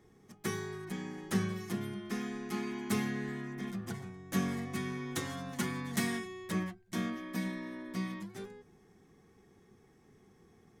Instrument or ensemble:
acoustic guitar